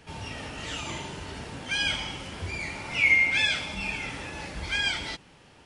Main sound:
bird chirp